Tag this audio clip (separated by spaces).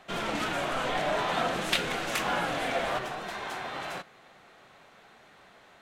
boo cheer Crowd football rugby Sports